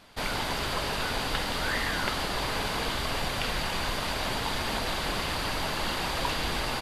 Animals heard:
Common Pauraque